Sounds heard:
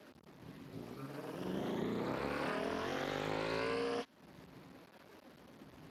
accelerating and revving and vroom, engine